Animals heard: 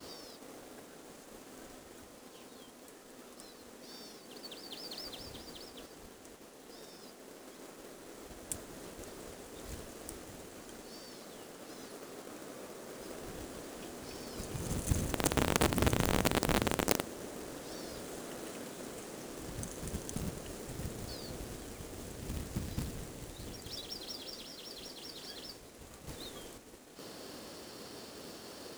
Hawaii Amakihi